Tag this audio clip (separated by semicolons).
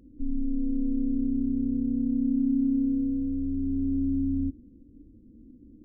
pink-noise; noise; distortion